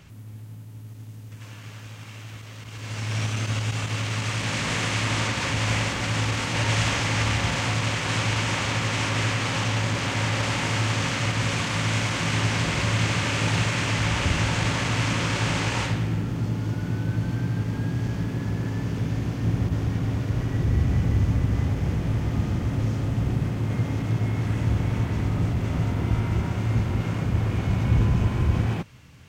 My older brother gave me a bunch of cassette tapes last year because he was moving. One was marked "F-101 STARTUP" and I was eager to hear it, knowing he had served in the American airforce in the late 1960's.
I was astonished to hear that it was a stereo recording. It was probably recorded via two Sony MTL F-96 Dynamic mics into a Panasonic "Compact Cassette" recorder.
There are all the low fidelity and dropout issues of cassette tape, but the stereo field is amazing. It sounds as though he simply pointed the mics in opposite directions.
You will hear some terrific white noise, which I assume is some sort of starter, and then the jet engines kick in. They warm up for about 5 minutes, and then they are cranked up a bit and the plane moves off.
The recording was probably made at K.I. Sawyer AFB in upstate Michigan. Due to the extreme cold there my brother describes the noise made by the jet engines as "sounding like cloth tearing".
f-101, field-recording, jet, warm-up